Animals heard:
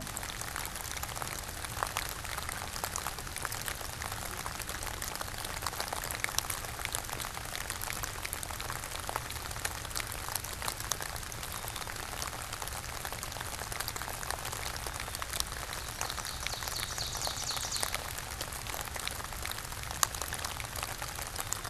Ovenbird